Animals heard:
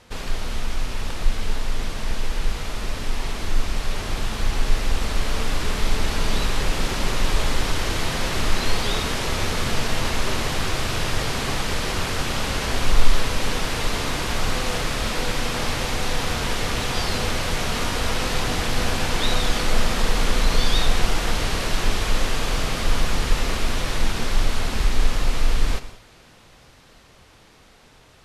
Hawaii Amakihi